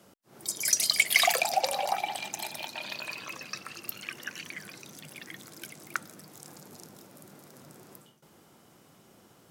1 Shot Pour.
Feild-recording, Wind, Water, Fire, Earth.
Fire, Water, Feild-recording, Wind, Earth